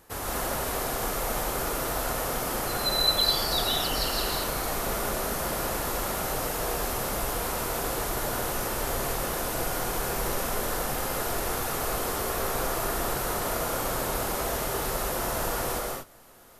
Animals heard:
White-crowned Sparrow